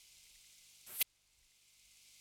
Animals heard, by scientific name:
Poecilimon affinis